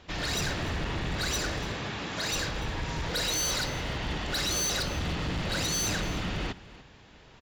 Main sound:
slide rail